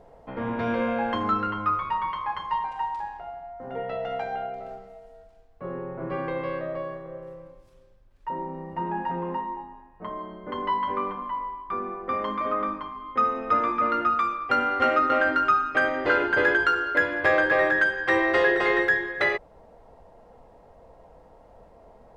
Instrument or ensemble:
solo piano